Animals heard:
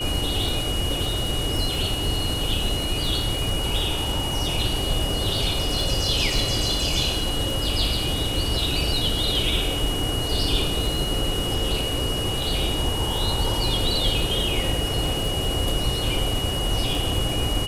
Ovenbird, Red-eyed Vireo, Veery